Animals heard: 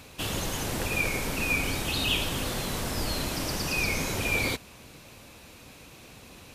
Black-throated Blue Warbler, Red-eyed Vireo, Tufted Titmouse